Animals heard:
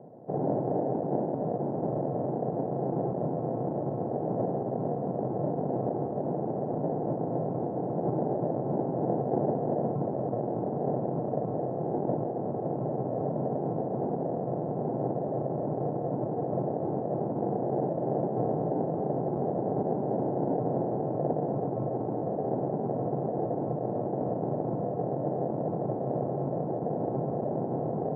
Ovenbird, Red-eyed Vireo